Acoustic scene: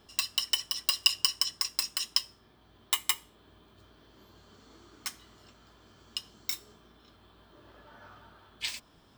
kitchen